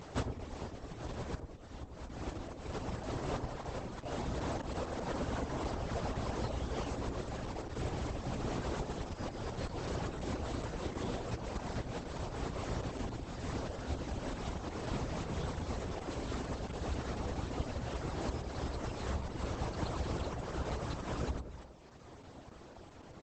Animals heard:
Black-throated Green Warbler, Downy Woodpecker